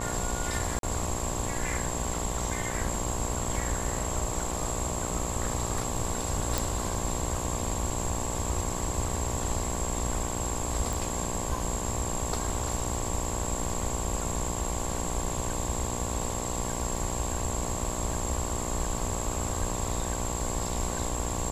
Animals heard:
Long-tailed Manakin